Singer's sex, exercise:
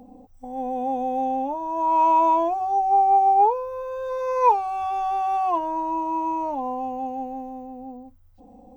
male, arpeggios